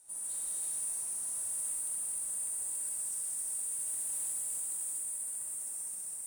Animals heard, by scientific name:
Tettigonia viridissima